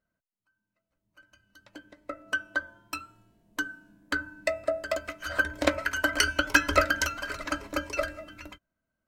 Tense Guitar
A guitar strums really creepily. Can be used to bring a creepy vibe to anything.
MUS, Garcia, SAC, Guitar, Horror, Creepy, Scary, 152